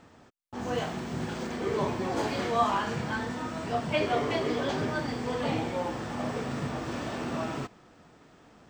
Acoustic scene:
cafe